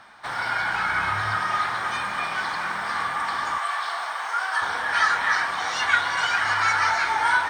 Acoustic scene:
residential area